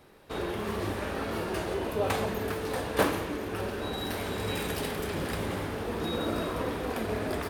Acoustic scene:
subway station